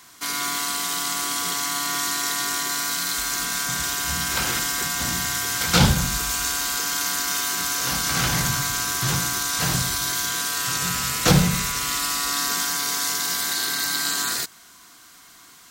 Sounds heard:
door open close, running water